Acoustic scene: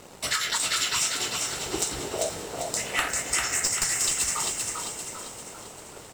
restroom